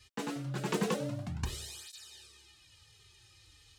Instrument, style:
drum kit, soul